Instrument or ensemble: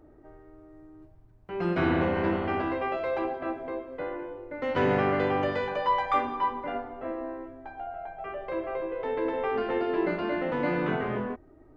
solo piano